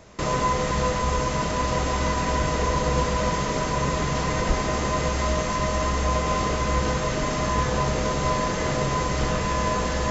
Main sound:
fan